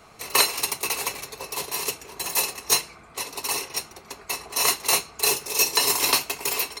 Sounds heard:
cutlery dishes